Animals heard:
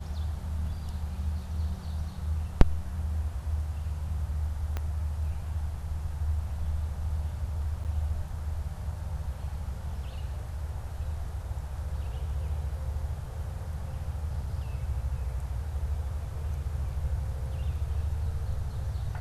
Ovenbird, Red-eyed Vireo, Yellow-bellied Sapsucker